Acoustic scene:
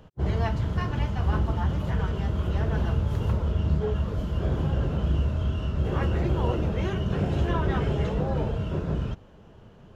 subway